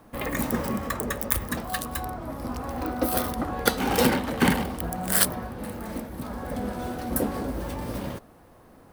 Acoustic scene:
cafe